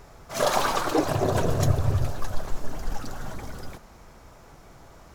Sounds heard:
waves and surf, ocean, water